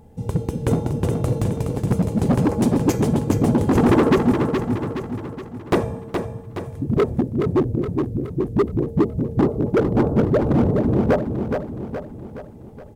sheet metal sound three: build up
Made these sounds with a sheet of metal! Have you ever heard how crazy gibbons sound in the wild? It can sound very similar to this. Would love to know what people use it for :)
boing, cartoon, comedy, fun, funky, funny, gibbons, metal, metallic, monkey, ridicule, sheet, sheet-metal, sound-design, sound-effect, womp, wonky